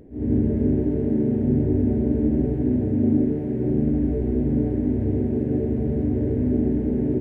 pad gas05
guess what? gas fashioned pad nr.05...